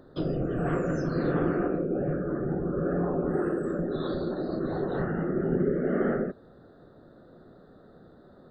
Aeroplane overhead with birds.
sky, Airplane, bird, aeroplane, plane, loud, birds, airport, tweet